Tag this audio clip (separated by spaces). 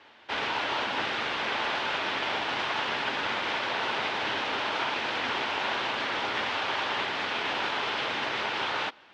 sharp-waterfall field-recording water small-waterfall